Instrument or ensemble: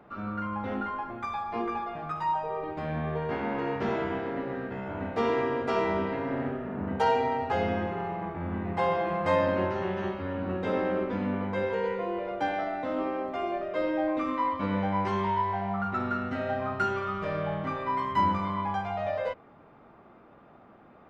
solo piano